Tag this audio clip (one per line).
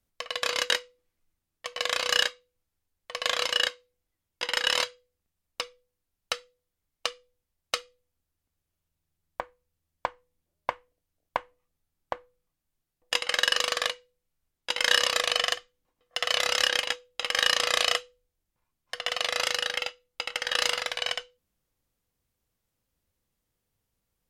percussion
glass
flickr
marble